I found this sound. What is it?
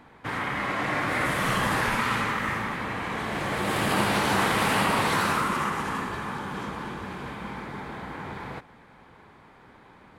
cars passing on busy avenue